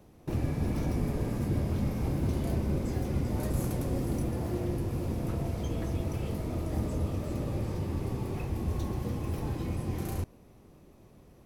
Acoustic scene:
subway station